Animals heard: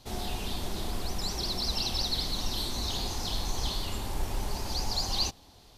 Chestnut-sided Warbler, Ovenbird, Red-eyed Vireo